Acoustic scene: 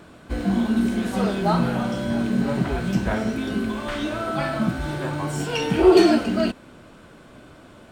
crowded indoor